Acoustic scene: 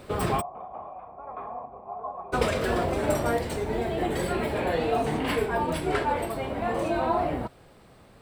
restaurant